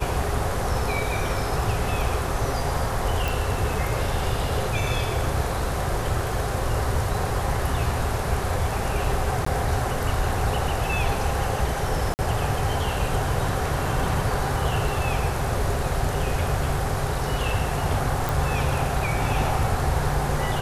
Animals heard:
Baltimore Oriole, Northern Flicker